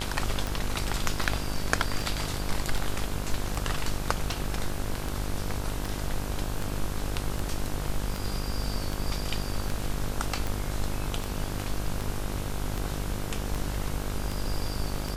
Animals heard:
Dark-eyed Junco, Swainson's Thrush